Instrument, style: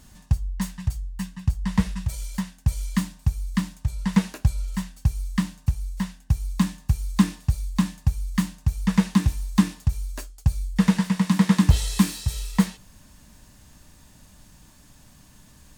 drum kit, rock